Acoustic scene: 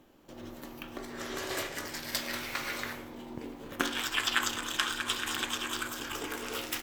restroom